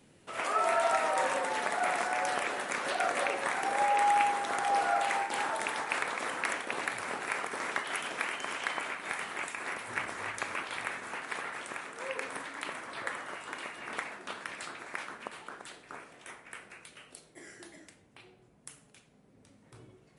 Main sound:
clapping